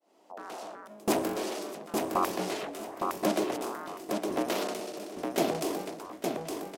Crazy rhythm loop 120 BPM 005
First rhythmic layer made in Ableton Live.Second rhythmic layer made in Reactor 6,and then processed with glitch effect plugin .
Mixed in Cakewalk by BandLab.
abstract, broken, chaotic, crazy, drum, futuristic, glitch, loop, rhythm, rhythmic, scratch, sound